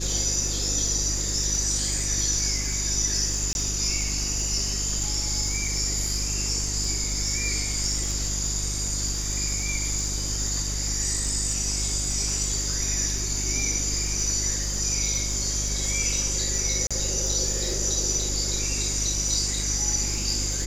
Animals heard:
Buff-throated Woodcreeper, Hauxwell's Thrush, Screaming Piha, Spot-winged Antshrike